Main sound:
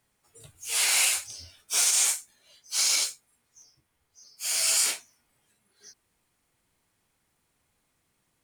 sneeze